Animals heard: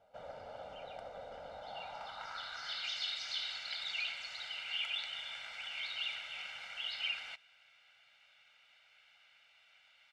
Ovenbird, Red-eyed Vireo, Scarlet Tanager